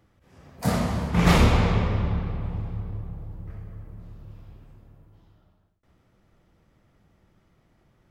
Door Slam 2
There's a staircase where my college radio station is and this door slam gets me every time - metallic slam with big, booming reverb. I posted another version that is just the last booming part of the slam, it's called "door slam 1".
close, closing, door, reverb, slam, slamming